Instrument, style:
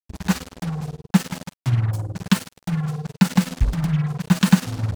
drum kit, rock